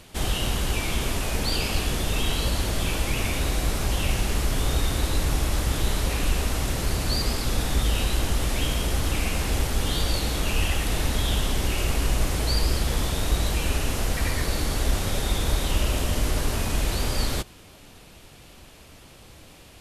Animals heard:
Eastern Wood-Pewee, unidentified bird